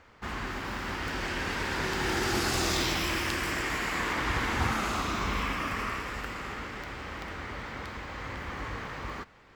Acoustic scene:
street